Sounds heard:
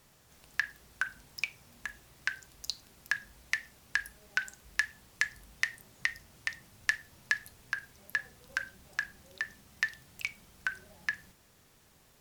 drip, water tap and faucet, liquid, domestic sounds and home sounds